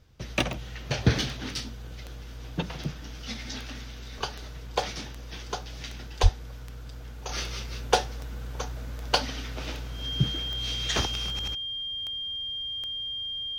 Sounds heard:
footsteps, keyboard typing, light switch